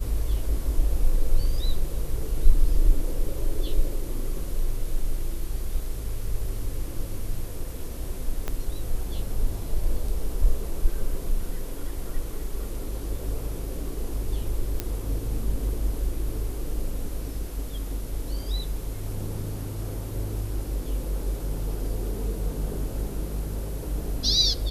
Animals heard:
Hawaii Amakihi